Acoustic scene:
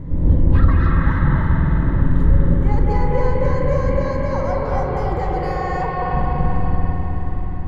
residential area